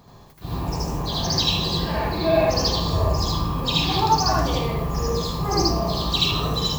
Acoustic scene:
residential area